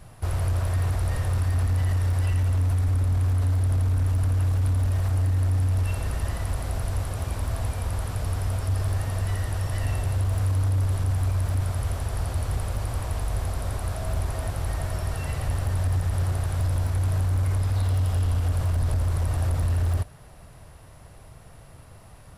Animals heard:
Blue Jay